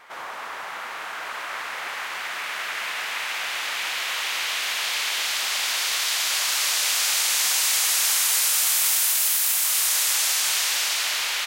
Lunar Uplifter FX 2
For house, electro, trance and many many more!
lunar, uplifter